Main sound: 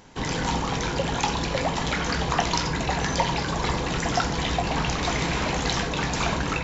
pump